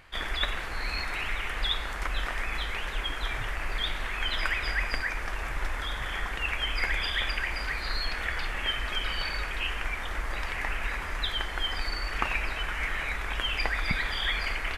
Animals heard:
Apapane, Hawaii Elepaio